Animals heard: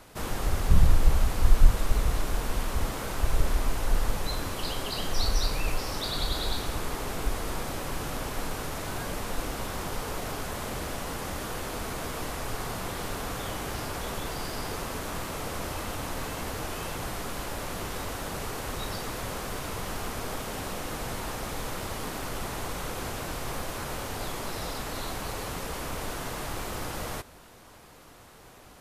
Fox Sparrow, Red-breasted Nuthatch